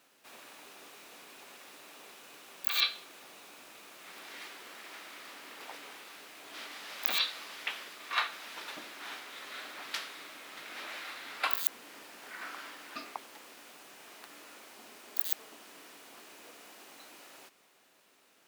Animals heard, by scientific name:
Odontura macphersoni